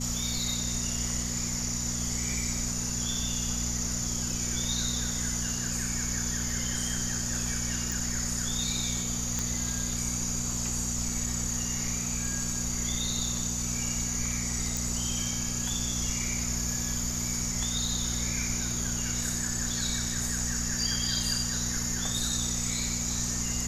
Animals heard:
Buff-throated Woodcreeper, Hauxwell's Thrush, Little Tinamou, Piratic Flycatcher